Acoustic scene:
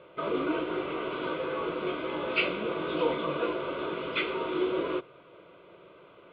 park